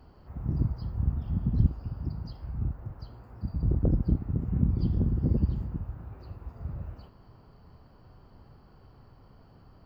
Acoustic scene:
street